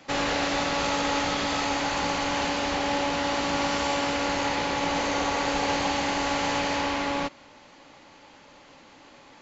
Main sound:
fan